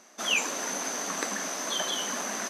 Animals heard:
Rufous-breasted Wren, Yellow-throated Euphonia